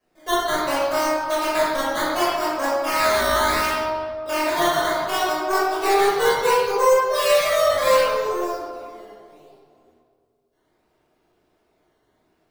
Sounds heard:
brass instrument, musical instrument, music